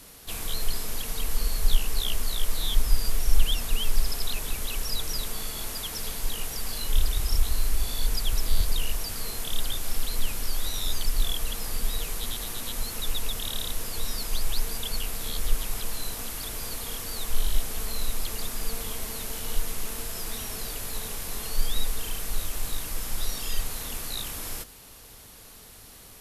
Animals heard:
Eurasian Skylark, Hawaii Amakihi